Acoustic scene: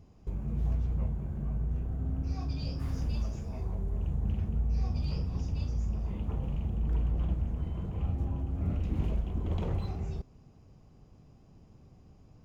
bus